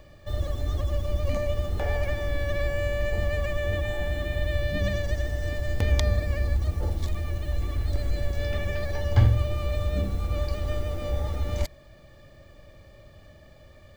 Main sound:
mosquito